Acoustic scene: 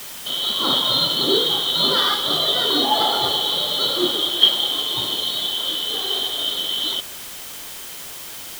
park